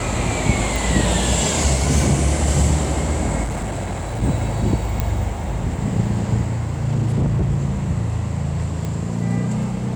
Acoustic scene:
street